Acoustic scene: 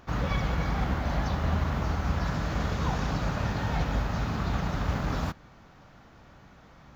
residential area